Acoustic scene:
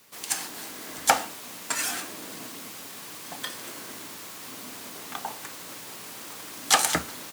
kitchen